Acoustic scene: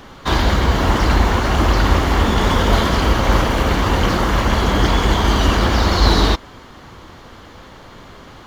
park